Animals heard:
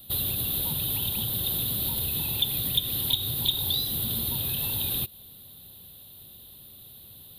Gray-backed Camaroptera